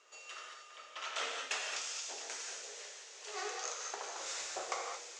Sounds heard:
door open close, footsteps